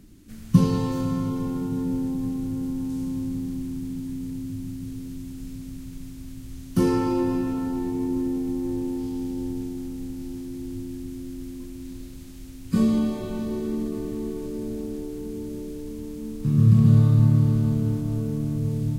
acoustic guitar in tunnel
Acoustic guitar, Drop-D tuning, recorded at end of unfinished tunnel in Stumphouse Mountain, Oconee County South Carolina. Listen for the water drops.
Tunnel is cut in granite. The mountain may have defeated the railroad butleft an incredible echo chamber, a 13 foot high, 12 foot wide natural reverb hall 1600 feet long!
Core Sound omni mini-mics, Sony RZ90 as preamp, Fostex FR2-LE. Apologies for the high noise floor. I plan to goback and record more with the NT4, other mics.